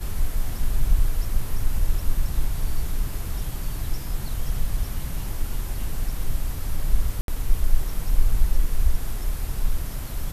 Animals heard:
White-crowned Sparrow